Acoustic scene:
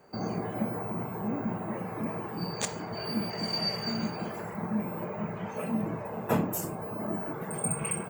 bus